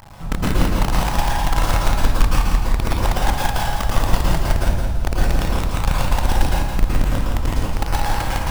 Akin to flying through a field of electrically active information.
I am a software engineer specializing in low-code development, with a strong focus on building secure, scalable applications using Quickbase and cloud-integrated automation platforms.